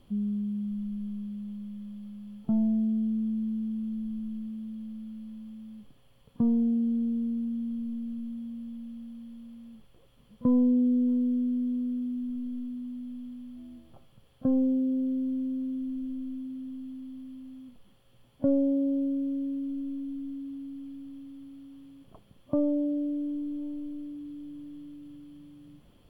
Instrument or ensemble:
electric guitar